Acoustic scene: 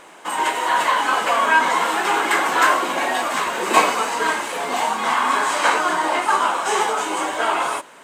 restaurant